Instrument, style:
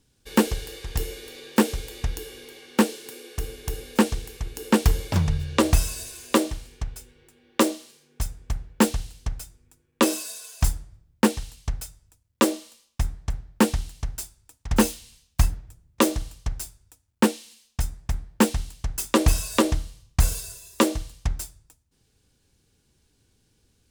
drum kit, funk